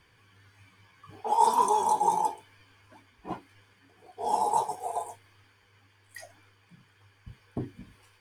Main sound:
throat clearing